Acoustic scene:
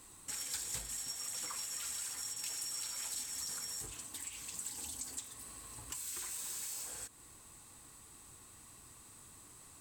kitchen